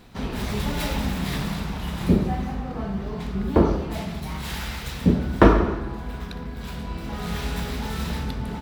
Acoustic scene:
restaurant